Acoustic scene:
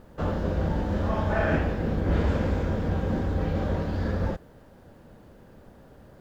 crowded indoor